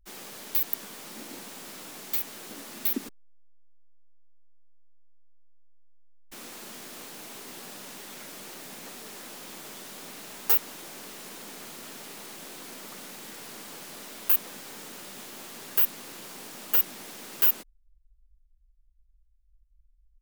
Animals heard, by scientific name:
Isophya pyrenaea